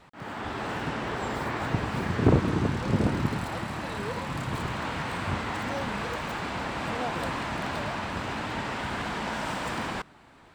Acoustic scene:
street